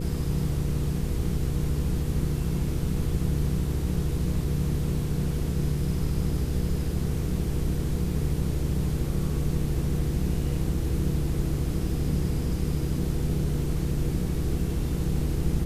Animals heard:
Dark-eyed Junco